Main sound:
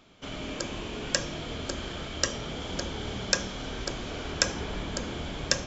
valve